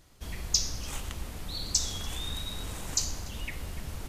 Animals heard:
Blue Jay, Eastern Chipmunk, Eastern Wood pewee